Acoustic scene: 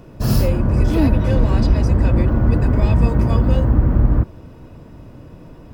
car